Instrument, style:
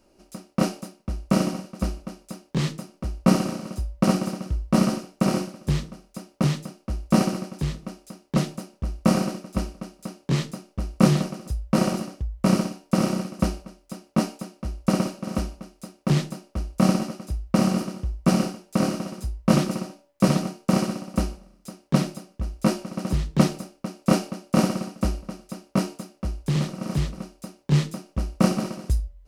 drum kit, neworleans